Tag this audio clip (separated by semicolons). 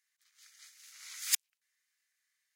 metal; clang; cycle; steel; rattle; metallic; piezo; frottement